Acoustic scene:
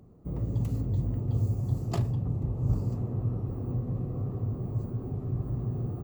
car